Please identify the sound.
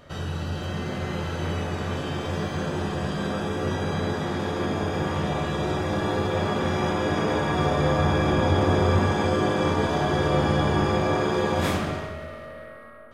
Robo Walk 05E
A giant robot taking a single step described using various instruments in a crescendo fashion.
Orchestral, Suspense